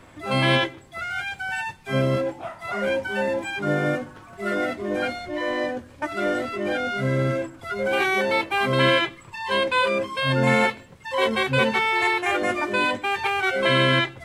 This is a very old and particular instrument named "Organillo" playing a milonga tune.
music, old-instrument